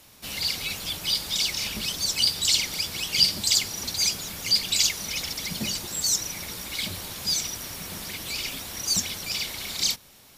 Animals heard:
White-browed Sparrow-Weaver